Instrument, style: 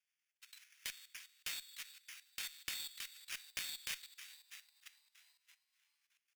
drum kit, funk